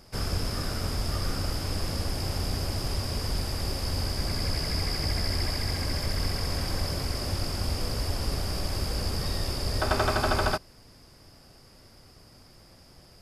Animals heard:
American Crow, Red-bellied Woodpecker, unidentified bird